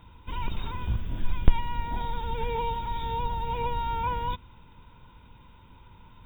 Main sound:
mosquito